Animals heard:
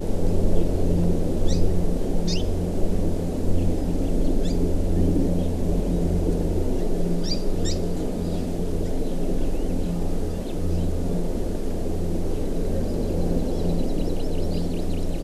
Hawaii Amakihi